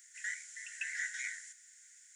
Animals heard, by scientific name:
Boana bischoffi, Sphaenorhynchus surdus